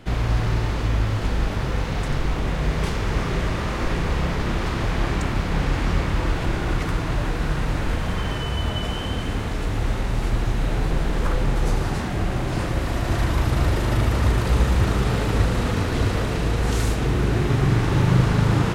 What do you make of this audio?
Ambience Urban PgMaritim Sant Carles de la Rapita
Urban Ambience Recording at Passeig Martitim, Sant Carles Rapita, August 2019. Using a Zoom H-1 Recorder.
SantCarlesRapita, Urban